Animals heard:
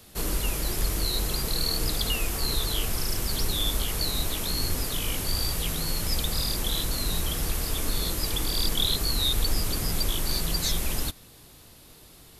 Eurasian Skylark, Hawaii Amakihi